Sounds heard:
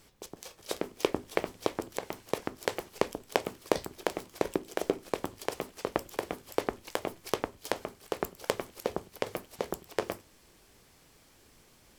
run